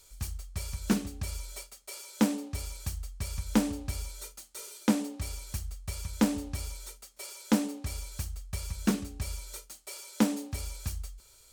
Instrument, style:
drum kit, hiphop